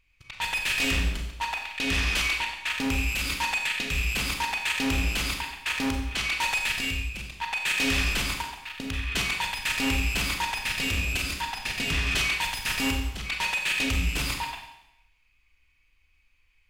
DestructoBreak2 LC 120bpm
breakbeat, distorted